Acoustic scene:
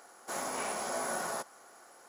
elevator